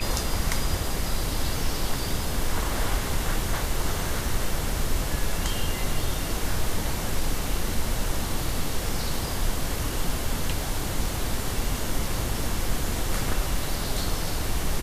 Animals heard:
Hermit Thrush, White-throated Sparrow